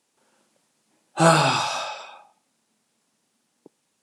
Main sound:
sigh